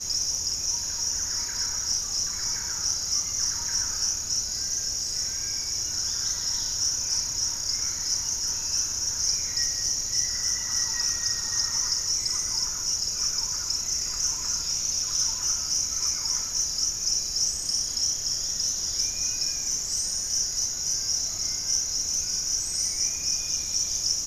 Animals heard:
Black-faced Antthrush, Dusky-capped Flycatcher, Dusky-capped Greenlet, Fasciated Antshrike, Hauxwell's Thrush, Thrush-like Wren, Undulated Tinamou, unidentified bird